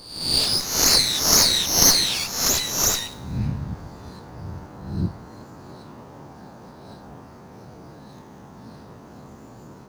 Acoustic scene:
park